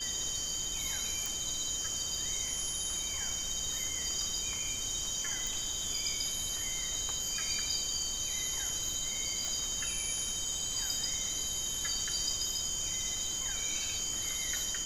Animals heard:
Barred Forest-Falcon, Hauxwell's Thrush